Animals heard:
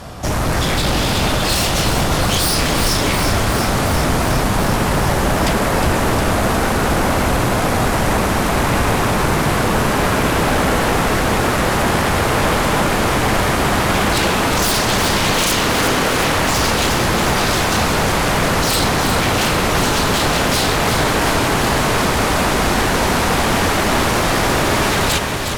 Gray Catbird